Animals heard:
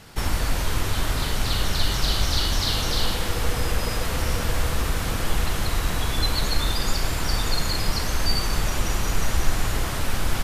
Black-throated Green Warbler, Ovenbird, Winter Wren